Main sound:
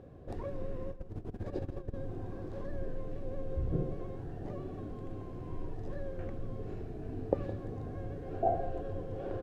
mosquito